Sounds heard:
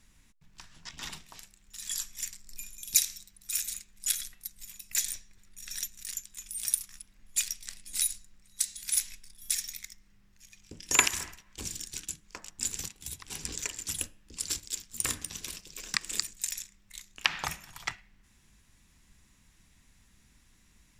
keychain